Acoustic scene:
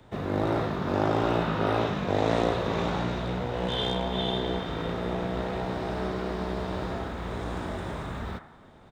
street